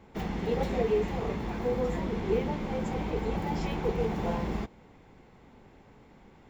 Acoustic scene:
subway